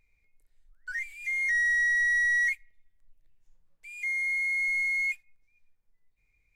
Knife sharpener 2
"El afilador"
In Mexico this sound is characteristic from the knife sharpeners working on the street.